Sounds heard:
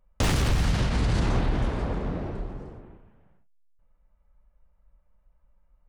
boom, explosion